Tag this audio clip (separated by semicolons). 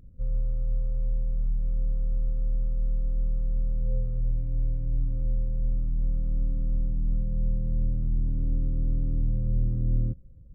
atmosphere; soundscape; ambience